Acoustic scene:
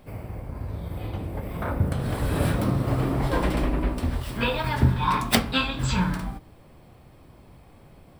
elevator